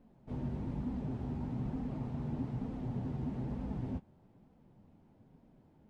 Large ship engine running recorded in cabin
Large ship 40 metres long boat with engines running. M/V blue Horizon, operating in the Red Sea. The engines shut down about 1 min in leaving the sound of the power generator and air conditioning. Recorded with a Contour+2 Camera.
aircon, boat, field-recording, hum, marine, mechanical, nautical, sea, ship, throb